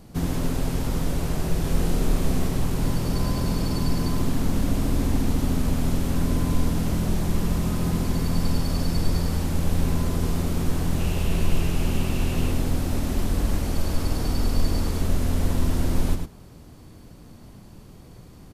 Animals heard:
Dark-eyed Junco